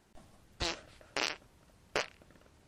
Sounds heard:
fart